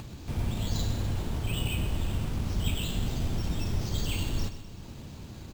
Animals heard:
Indigo Bunting, Red-eyed Vireo